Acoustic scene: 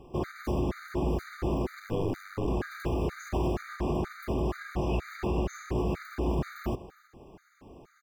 subway